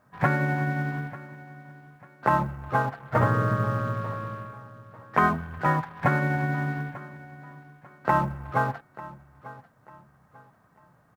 165 bpm - Broken Beat - Guitar
This is a small Construction kit - Lightly processed for control and use ... It´s based on these Broken Beat Sounds and Trip Hop Flavour - and a bit Jazzy from the choosen instruments ... 165 bpm - The Drumsamples are from a Roality free Libary ... Arranged with some Free Samples from Music Radar ...